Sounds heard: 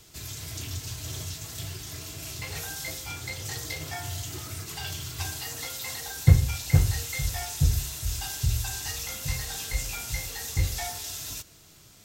footsteps, phone ringing, running water